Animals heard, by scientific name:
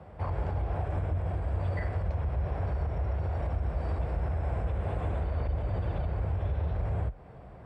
Dendropsophus elegans